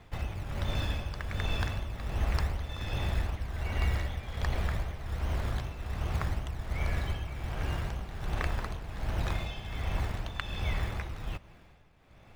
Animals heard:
Blue Jay, Wood Thrush